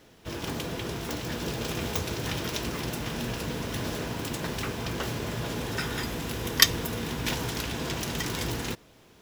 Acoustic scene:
kitchen